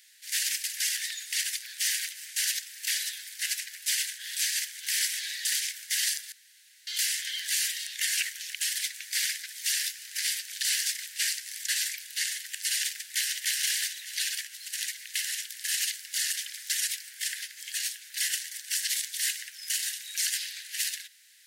Footsteps, Dry Leaves, F
Raw audio of footsteps through dry crunching leaves down a footpath.
An example of how you might credit is by putting this in the description/credits:
crisp, crunch, dry, footstep, footsteps, leaf, leaves